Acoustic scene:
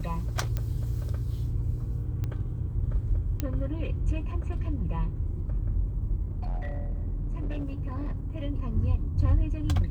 car